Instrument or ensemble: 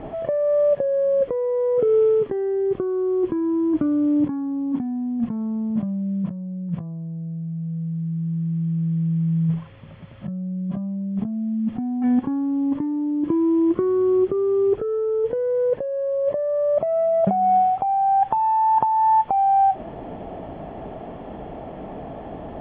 electric guitar